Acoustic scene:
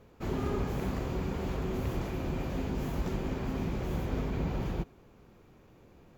subway station